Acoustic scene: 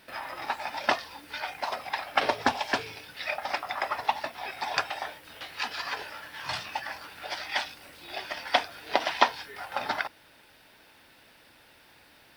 kitchen